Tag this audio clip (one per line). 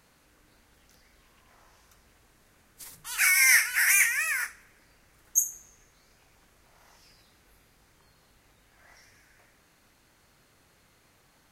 ailuroedus-melanotis
atherton-tablelands
bird
carbird
cat-bird
field-recording
lake-eacham
queensland
rain-forrest
stereo
tropical
tropics